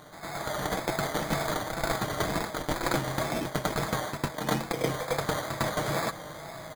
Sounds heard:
keyboard typing, keychain, vacuum cleaner